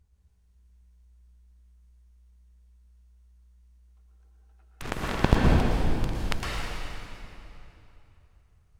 various sounds of a record player
The record trying to play while the needle protector is down.The sound of the needle being dropped.A quick old sounding bit of music.Another version of a roecrd scratch.